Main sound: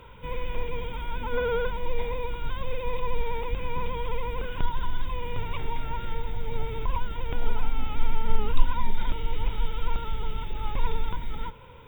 mosquito